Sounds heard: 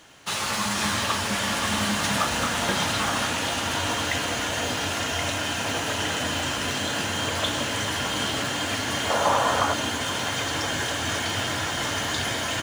running water, toilet flushing